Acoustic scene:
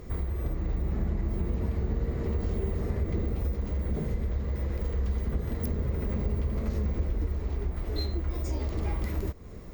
bus